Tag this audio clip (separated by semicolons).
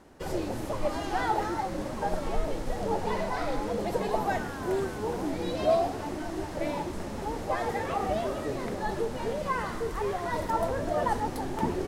ambiance; ambient; bag; binaural; catalonia; children; field-recording; ohm-II; pool; relax; soundman; summer; swimming; zoom